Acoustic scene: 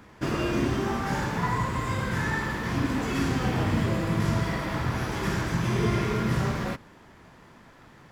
cafe